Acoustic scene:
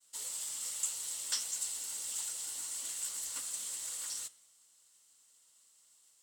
kitchen